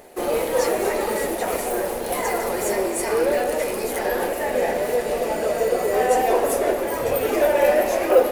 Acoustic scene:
subway station